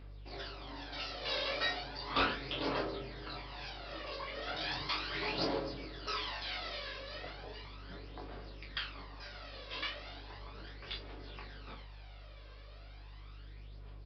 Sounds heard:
footsteps, running water